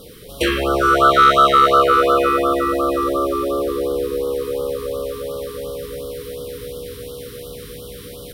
Tanpura note Low C sharp
Snippets from recordings of me playing the tanpura.
Tuned to C sharp, the notes from top to bottom are G sharp, A sharp, C sharp, Low C sharp.
In traditional Indian tuning the C sharp is the root note (first note in the scale) and referred to as Sa. The fifth note (G sharp in this scale) is referred to as Pa and the sixth note (A sharp) is Dha
The pack contains recordings of the more traditional Pa-sa-sa-sa type rythmns, as well as some experimenting with short bass lines, riffs and Slap Bass drones!
Before you say "A tanpura should not be played in such a way" please be comforted by the fact that this is not a traditional tanpura (and will never sound or be able to be played exactly like a traditional tanpura) It is part of the Swar Sangam, which combines the four drone strings of the tanpura with 15 harp strings. I am only playing the tanpura part in these recordings.
indian, bass, ethnic, tanbura, tanpura, swar-sangam, tanpuri